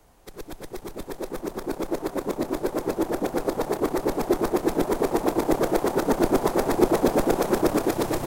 Hellicopter Pass
Sound Design Project I did for school. All done with synths and automation.
Aircraft, Design, Engine, Flyby, Helicopter, Sound, Vietnam